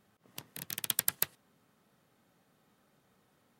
pasar esquinas de hojas
page, pass, quickly